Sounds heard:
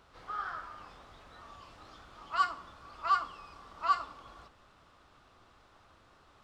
crow, bird, wild animals, animal